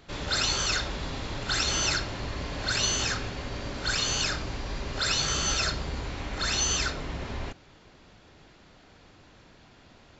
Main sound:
slide rail